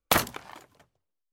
Crate Break 4
Breaking open a wooden crate.